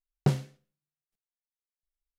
Snare - sample from handmade Highwood Kit, recorded with a Shure SM57 [top] Rode NT5
drum, highwood, snare